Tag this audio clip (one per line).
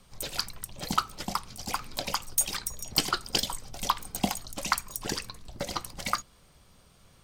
bark
dog
growl
howl
husky
malamute
moan
sled-dog
wolf